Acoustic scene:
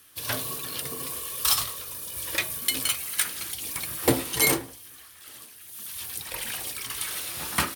kitchen